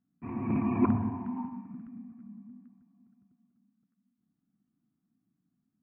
Low pitched and reversed
threatening wood sounds with a lot of reverb added.